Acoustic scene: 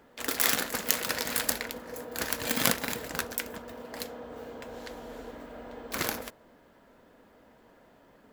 kitchen